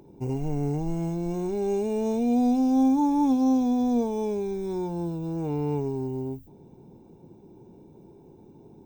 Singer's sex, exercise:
male, scales